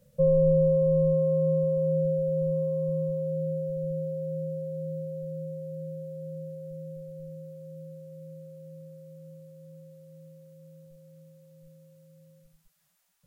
Stainless Steel Lid 2
A stainless steel bucket lid struck with a wooden striker.
bell, ding, percussion, ring